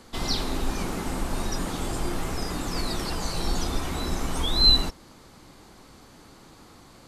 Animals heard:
Rufous-collared Sparrow